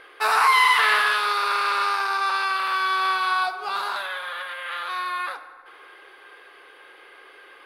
Sad cry 3
Just so sad about something.
Recorded with Zoom H4n
acting, agony, anguish, clamor, cries, cry, distress, emotional, grief, heartache, heartbreak, howling, human, loud, male, pain, sadness, scream, screech, shout, sorrow, squall, squawk, ululate, vocal, voice, wailing, weep, yell